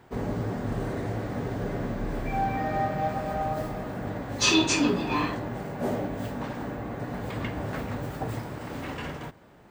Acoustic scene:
elevator